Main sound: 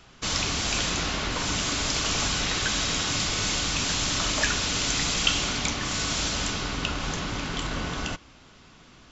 pump